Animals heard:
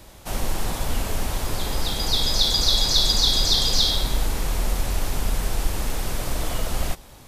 Blue-headed Vireo, Ovenbird